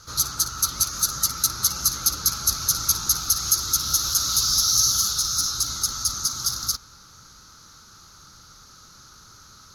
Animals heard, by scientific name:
Magicicada septendecula